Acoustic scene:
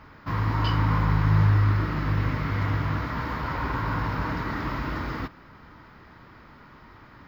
street